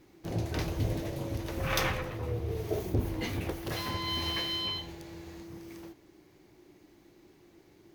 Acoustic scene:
bus